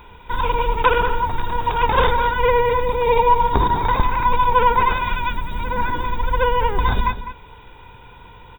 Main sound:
mosquito